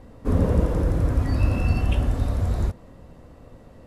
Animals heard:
Red-winged Blackbird